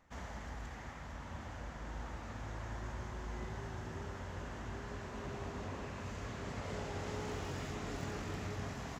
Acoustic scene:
street